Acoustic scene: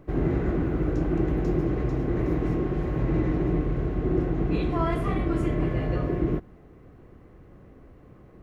subway